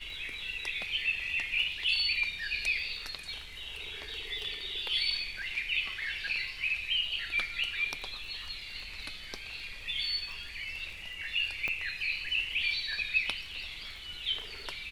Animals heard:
Hawaii Amakihi, Iiwi, Red-billed Leiothrix